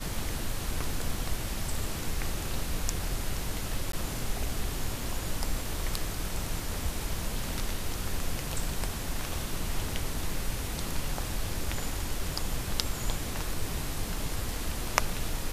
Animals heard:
Golden-crowned Kinglet